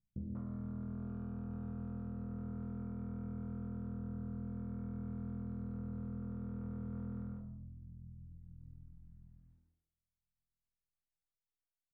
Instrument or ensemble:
contrabass